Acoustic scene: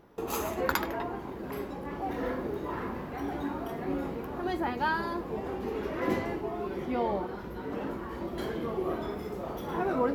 crowded indoor